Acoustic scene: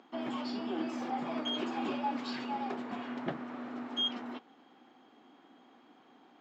bus